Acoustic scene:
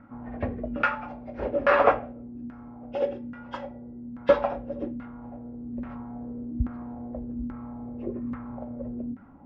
kitchen